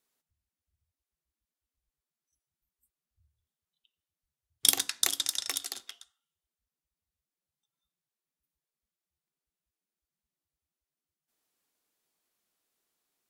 $ DICE - multiple rolls
Rolled a couple of dice in my upstairs bathroom's ceramic sink. Nice reflections, depending on your scene.
ceramic, dice, roll